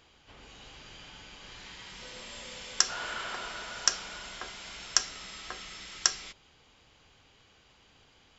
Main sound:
valve